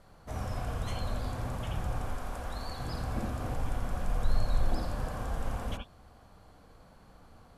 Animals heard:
Common Grackle, Eastern Phoebe